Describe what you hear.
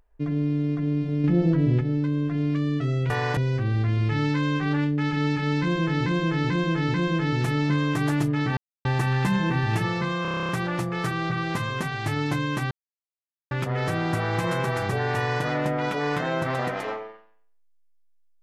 The Run - Music
And it's pretty catchy!
catchy, fast, groovy, instrumental, music, short, sporadic